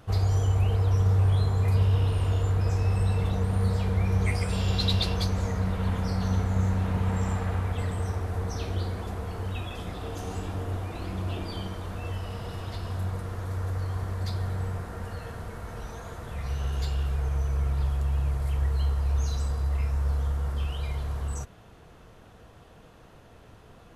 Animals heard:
Gray Catbird, Red-winged Blackbird